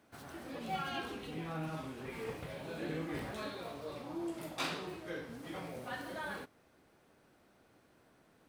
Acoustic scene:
crowded indoor